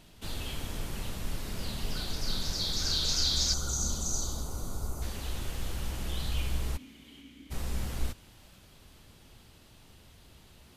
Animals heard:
American Crow, Ovenbird, Red-eyed Vireo